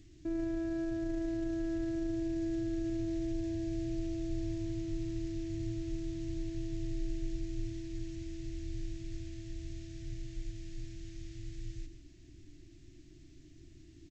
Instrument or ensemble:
grand piano